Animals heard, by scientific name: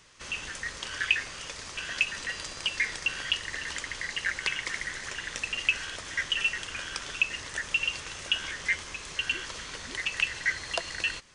Boana bischoffi, Elachistocleis bicolor, Leptodactylus latrans, Scinax perereca, Sphaenorhynchus surdus